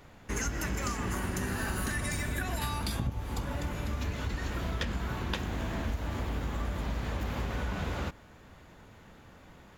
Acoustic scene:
street